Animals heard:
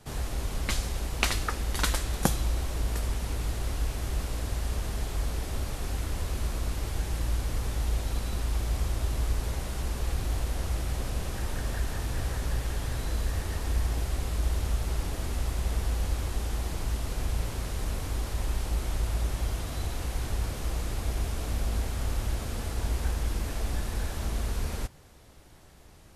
Pileated Woodpecker